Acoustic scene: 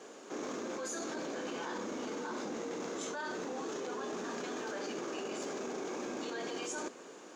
subway